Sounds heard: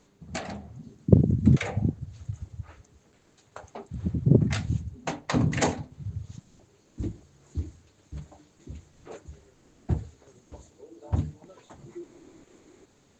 door open close, footsteps